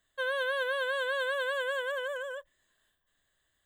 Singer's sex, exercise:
female, long tones